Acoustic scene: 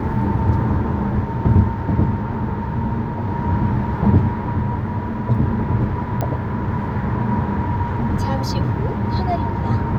car